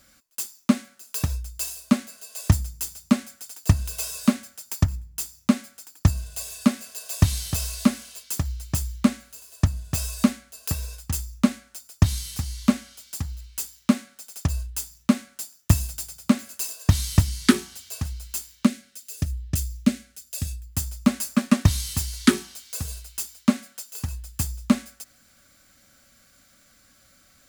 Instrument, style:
drum kit, rock